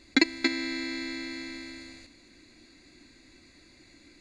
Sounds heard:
keyboard (musical), musical instrument, music